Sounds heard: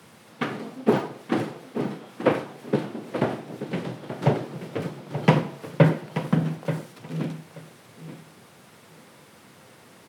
walk and footsteps